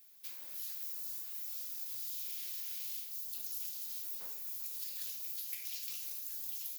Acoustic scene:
restroom